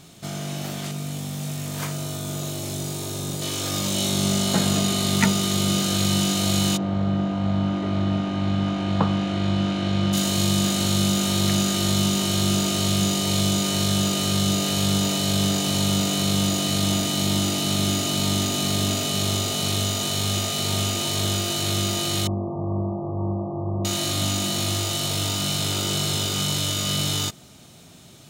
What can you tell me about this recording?
Old fridge vibrating motor sound.